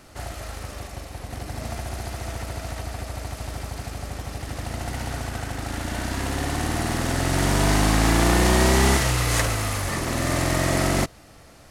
Moottoripyörä, vanha, ajoa asfaltilla / An old motorbike, start, riding on asphalt about 80 km/h, stopping, switch off, Ural 650 cm3, a 1961-1990 model
Ural 650 cm3, vm 1961-1990. Käynnistys, ajoa mukana asfaltilla n. 80 km/h, pysähdys, moottori sammuu. (Ural, sivuvaunullinen, venäläinen IMZ, 4-taht.).
Paikka/Place: Suomi / Finland / Kitee / Kesälahti
Aika/Date: 08.07.1994
Finnish-Broadcasting-Company, Motorcycling